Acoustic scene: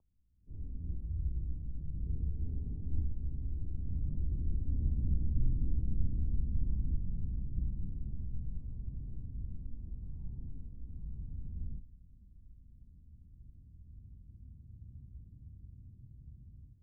residential area